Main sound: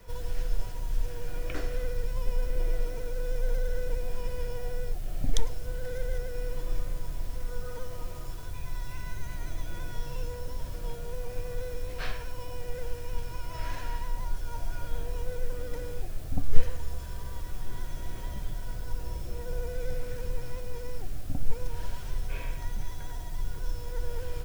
mosquito